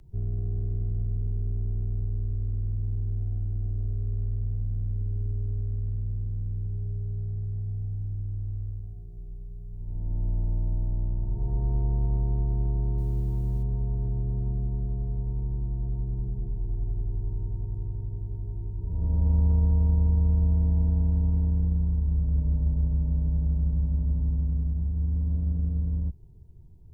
drone made from a recorded acoustic guitar. two octaves lower.
approximately 90 BPM (or 120/180 BPM)...
simple pattern but now its more dark and sinister...
manipulation, guitar